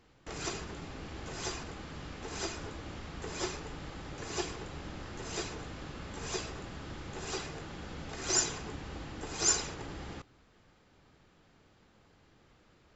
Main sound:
slide rail